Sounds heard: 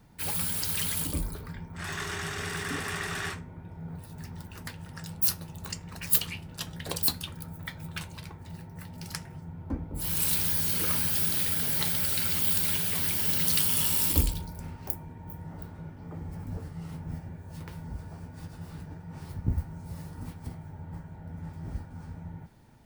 running water